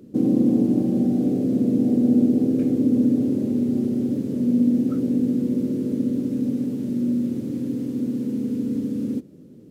Weisst-du-wieviel 2D200000
Me playing an old children's rhyme on my old, of-tune piano...